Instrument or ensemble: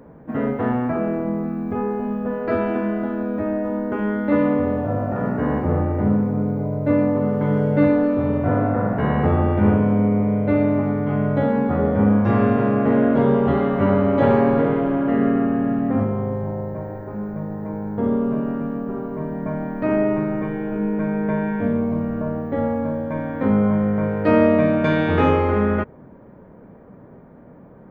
solo piano